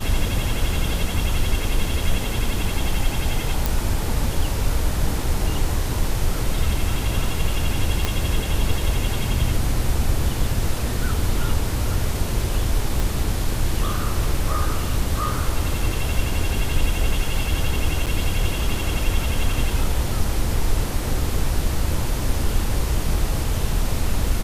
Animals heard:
American Crow, Red-breasted Nuthatch